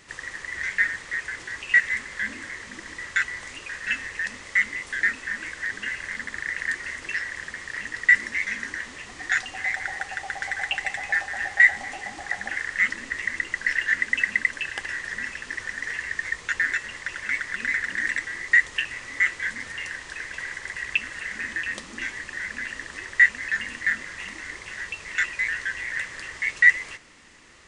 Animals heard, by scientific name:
Boana bischoffi, Leptodactylus latrans, Rhinella icterica, Sphaenorhynchus surdus